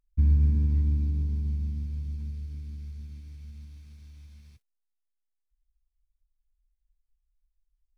Bass affected with space echo and vibrato. Sorry it's not set to a click :'(
I would prefer to be credited by my artist name, Flower Mantis.